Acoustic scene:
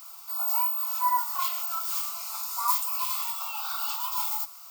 elevator